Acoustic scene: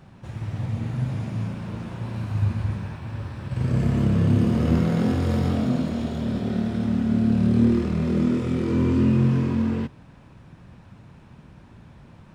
residential area